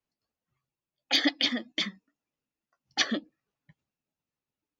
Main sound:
throat clearing